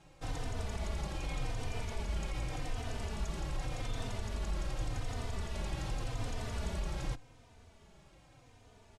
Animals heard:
American Robin